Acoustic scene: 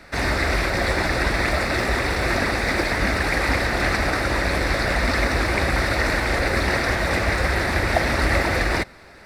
park